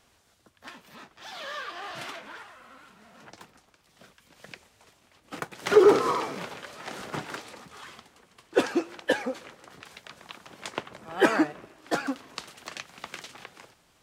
The foley of a scene. There is some talking but it's mostly rustling, clinking of belts and dogtags, some coughing.